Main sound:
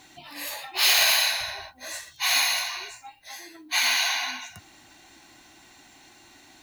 sigh